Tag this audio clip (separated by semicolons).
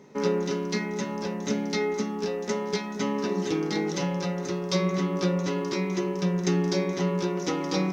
synth; original-music; free; bass; drum-beat; Folk; rock; guitar; voice; piano; percussion; drums; loop; loops; acoustic-guitar; beat; vocal-loops; harmony; sounds; melody; indie; whistle; samples; acapella; Indie-folk; looping